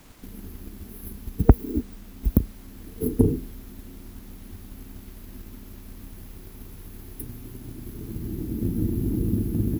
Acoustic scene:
kitchen